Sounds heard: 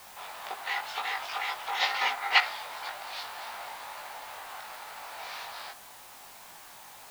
writing, domestic sounds and home sounds